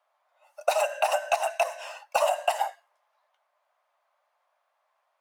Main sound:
cough